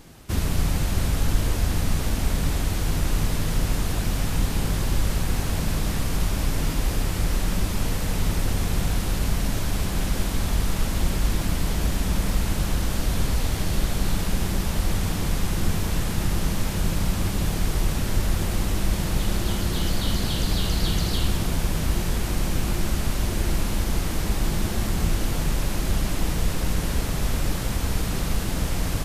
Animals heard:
Ovenbird